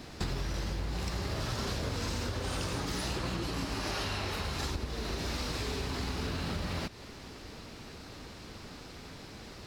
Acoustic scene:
street